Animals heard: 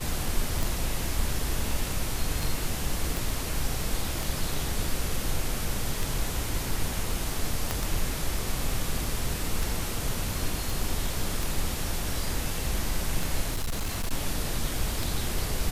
Black-throated Green Warbler, Common Yellowthroat